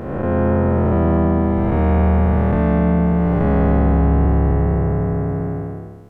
evil entrance chords (good)
Chromatic sequence of inverted minor chords played on a digital piano. Panto villain signifier.